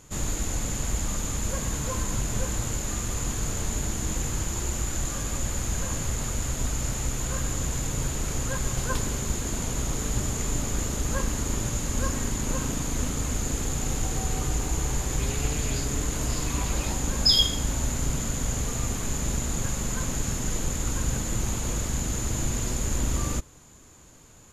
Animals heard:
Clay-colored Thrush